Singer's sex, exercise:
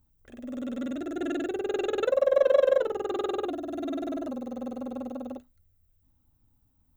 female, arpeggios